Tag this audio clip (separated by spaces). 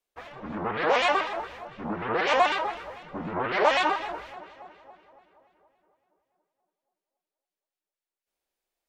unearthly bizarre pro technica dreamlike